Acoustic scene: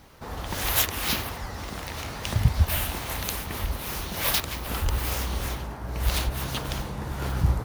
residential area